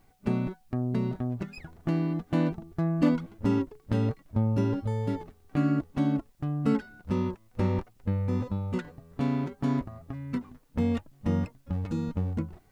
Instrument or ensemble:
acoustic guitar